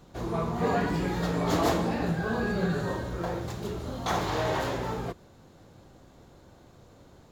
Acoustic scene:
restaurant